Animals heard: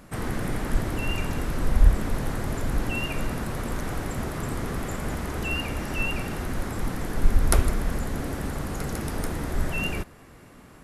Tufted Titmouse